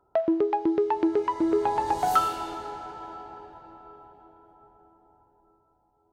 Corporate Rise-and-Hit 05
Corporate Rise-and-Hit logo sound.
corporate, logo, rise-and-hit